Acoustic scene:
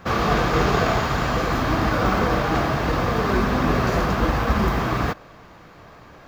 residential area